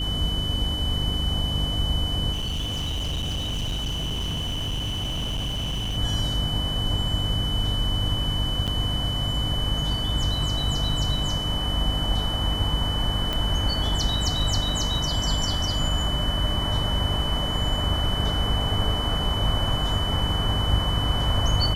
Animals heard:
American Goldfinch, Gray Catbird